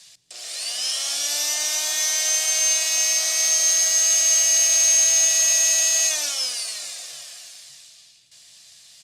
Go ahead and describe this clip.
vibrating sander and saw tool
A vibrating saw or sanding tool
shake, sander, vibrating, rub